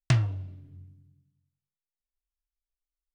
SRBM TOM 001
Drum kit tom-toms sampled and processed. Source was captured with Audio Technica ATM250 through Millennia Media HV-3D preamp and Drawmer compression.